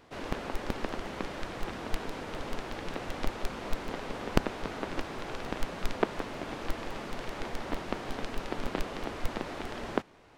Synthesized record pops.